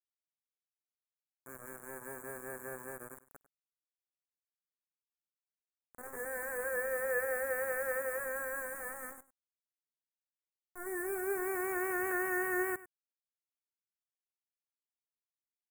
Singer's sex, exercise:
male, long tones